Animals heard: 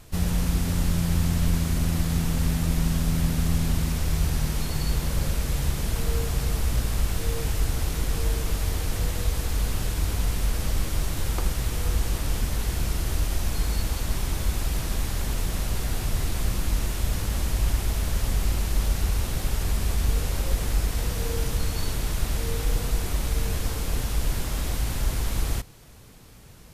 Black-throated Green Warbler